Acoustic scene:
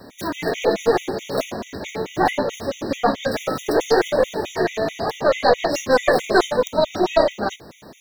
crowded indoor